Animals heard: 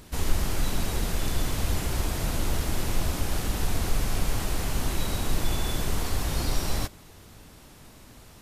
Black-capped Chickadee, Winter Wren